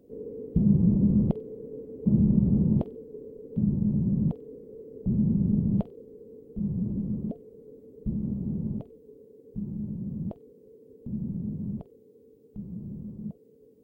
Noise bursts created with a slow stepping random LFO with some delay and distortion. Created with RGC Z3TA+ VSTi within Cubase 5. The name of the key played on the keyboard is going from C1 till C6 and is in the name of the file.